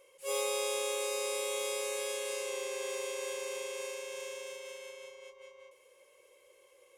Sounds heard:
harmonica, musical instrument, music